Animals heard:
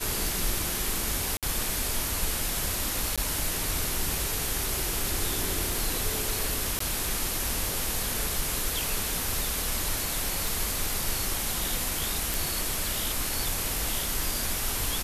Eurasian Skylark